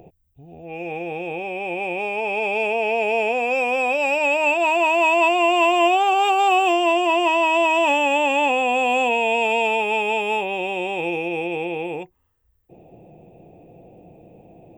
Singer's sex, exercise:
male, scales